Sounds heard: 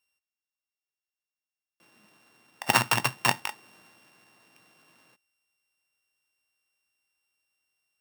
laughter, human voice